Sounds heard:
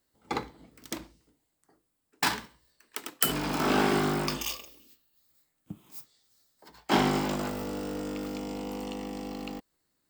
coffee machine